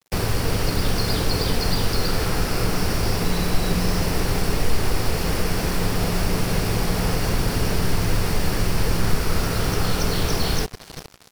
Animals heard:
Black-throated Green Warbler, Ovenbird